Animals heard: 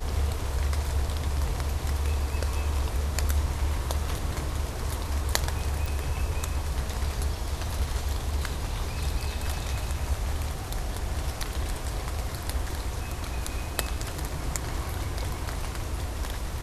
Tufted Titmouse